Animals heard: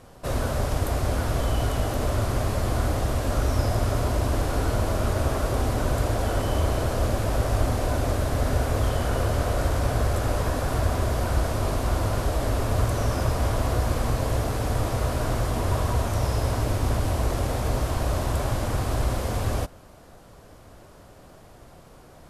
American Crow, Red-winged Blackbird, unidentified bird